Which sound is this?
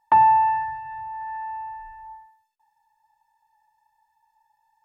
Simple sound of the key A4
A-4, La-4, Piano